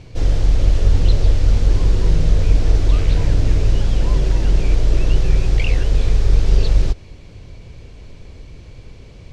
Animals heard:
Eurasian Skylark, House Finch, Red-billed Leiothrix